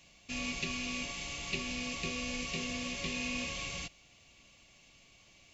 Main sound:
slide rail